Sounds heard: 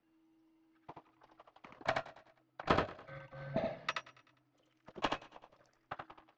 footsteps, microwave